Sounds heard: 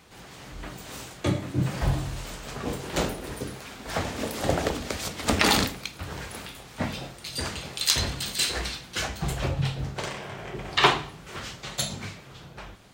door open close, footsteps, keychain, wardrobe drawer open close